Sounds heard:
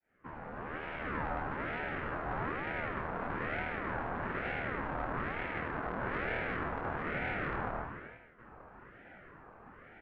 musical instrument, music